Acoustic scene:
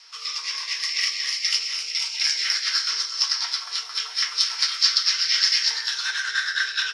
restroom